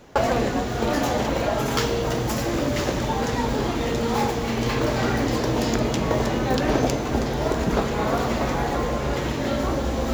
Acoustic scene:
crowded indoor